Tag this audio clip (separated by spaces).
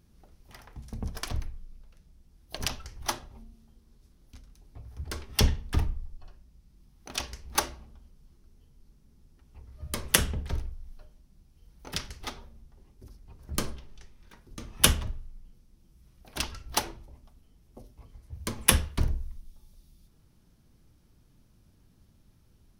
door doors handle metal open shut wood wooden